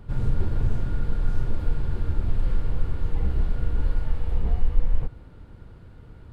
Inside of the Gandia's train
This excerpt describes the inside sound of Gandia’s train on afternoon. (Valencia, Spain).
Recorded with binaural Zoom H4n about 19h30 on 13-11-2014